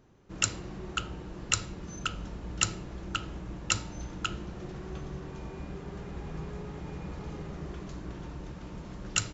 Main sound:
valve